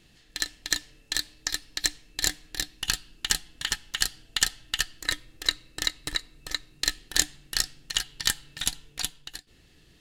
A TV Base as an instrument? Is it possible? Why, yes. Yes it is.
audio, percussion-like, Base, TV, studio